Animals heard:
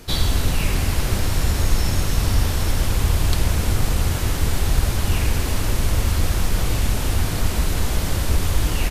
Brown Creeper, Ovenbird, Veery